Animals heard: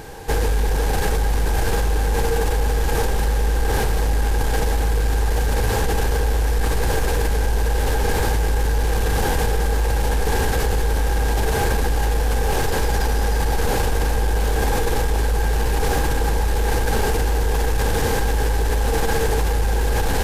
Yellow-rumped Warbler